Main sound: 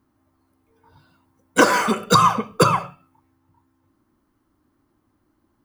cough